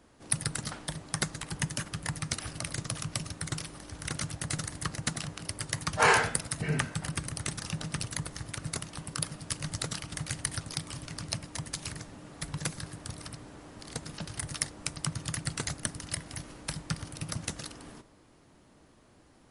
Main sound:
cough